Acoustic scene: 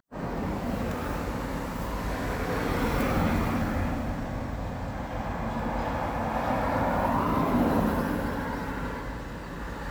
street